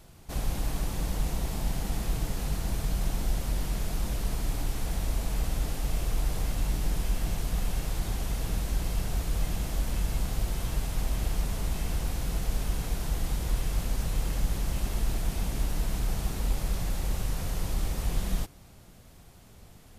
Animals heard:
Red-breasted Nuthatch